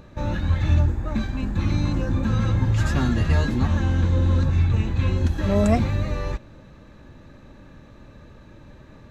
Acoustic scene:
car